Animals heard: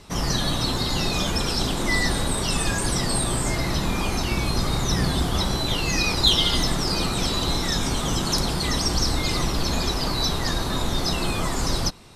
Golden-faced Tyrannulet, Yellow-backed Oriole